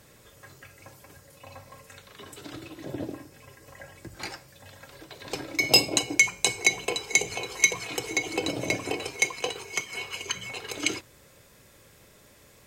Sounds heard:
coffee machine, cutlery dishes, running water